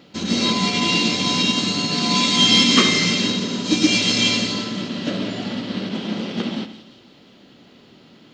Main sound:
power saw